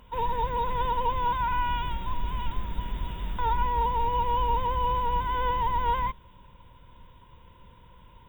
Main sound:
mosquito